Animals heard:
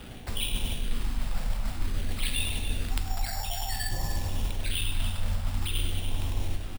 Black-throated Green Warbler, Red-eyed Vireo